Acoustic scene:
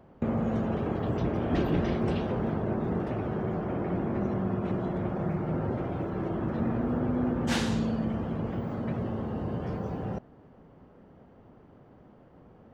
bus